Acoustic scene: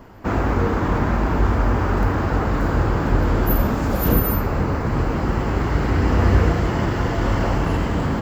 street